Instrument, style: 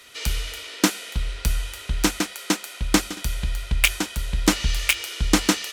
drum kit, rock